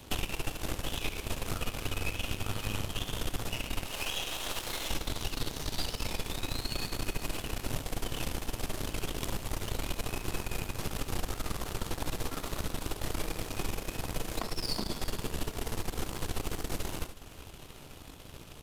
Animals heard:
Eastern Wood pewee, Ovenbird, Red-eyed Vireo, Scarlet Tanager, Tufted Titmouse